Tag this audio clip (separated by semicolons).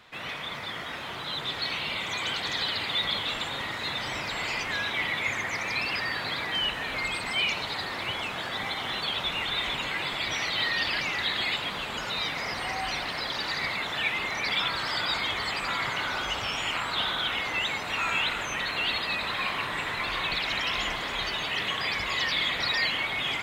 bird; birds; birdsong; crows; dawn-chorus; field-recording; hoot; hooting; nature; owl; owls; oystercatcher; screech